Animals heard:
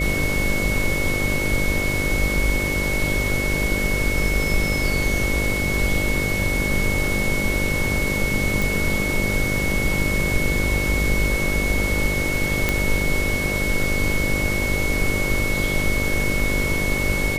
Black-throated Green Warbler, Yellow-bellied Flycatcher